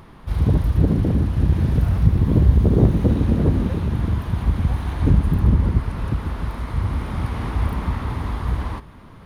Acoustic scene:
street